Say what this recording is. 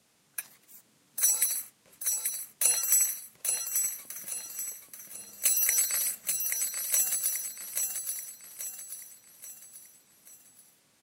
Falling metal object
falling, jingling, belling